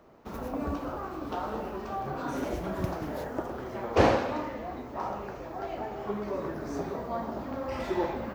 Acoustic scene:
crowded indoor